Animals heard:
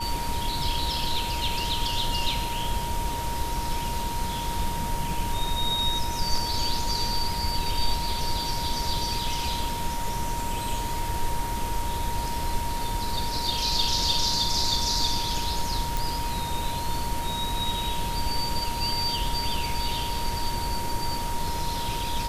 Blackburnian Warbler, Chestnut-sided Warbler, Eastern Wood pewee, Mourning Warbler, Ovenbird, Red-eyed Vireo, Scarlet Tanager, White-throated Sparrow